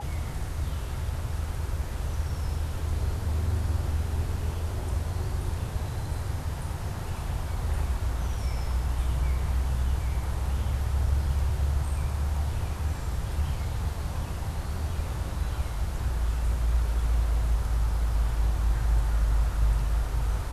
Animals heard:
Northern Cardinal